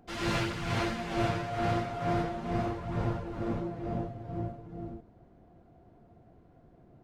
sound of my yamaha CS40M analogue
analogique, fx, sample, sound, synthesiser